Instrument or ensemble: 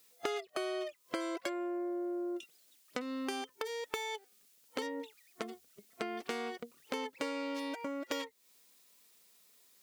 acoustic guitar